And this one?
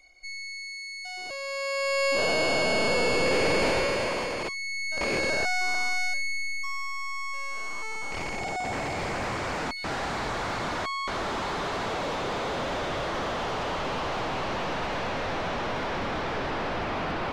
mixture of chaos parts and A and harmonics of A resonance, becoming more muffled.
made from 2 sine oscillator frequency modulating each other and some variable controls.
programmed in ChucK programming language.